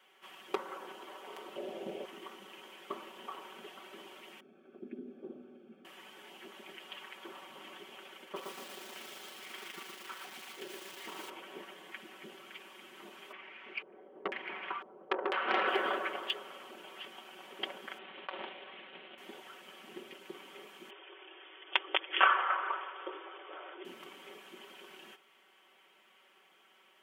this is a recording i have done new years day.
01.01.2010,02:52 o clock in the morning.
best wishes!
ambient, shot, explosion, fireworks, sylvester, field-recording, newyearsday, live, berlin, ambience